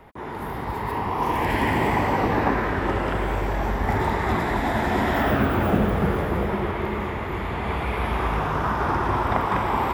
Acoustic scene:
street